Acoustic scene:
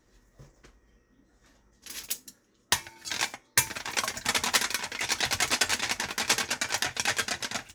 kitchen